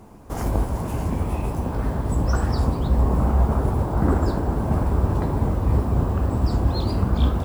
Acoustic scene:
residential area